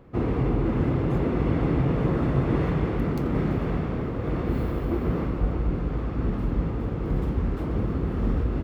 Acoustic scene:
subway